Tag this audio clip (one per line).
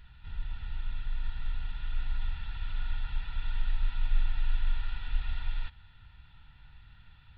low-pitch
sinister
soundscape
ambient
white-noise
spooky
scary
background-sound
loop
atmosphere
long
horror
terrifying
background
deep
haunted
terror
atmos
ambience
noise
eerie
ominous
ambiance
loopable
creepy
atmospheric